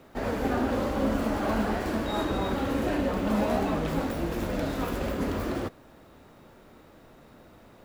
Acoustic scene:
subway station